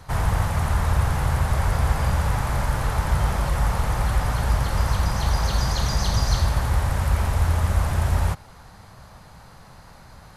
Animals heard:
Ovenbird